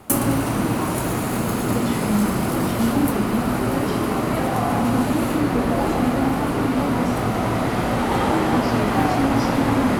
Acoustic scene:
subway station